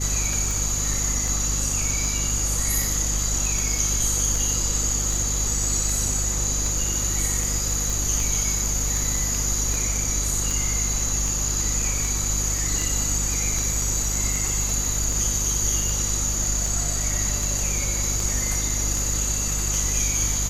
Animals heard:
Hauxwell's Thrush, unidentified bird